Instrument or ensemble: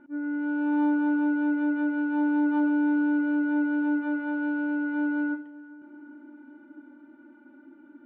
baroque tenor recorder